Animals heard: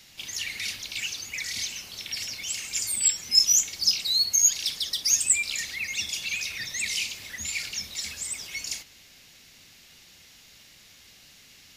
Amethyst Sunbird, White-browed Sparrow-Weaver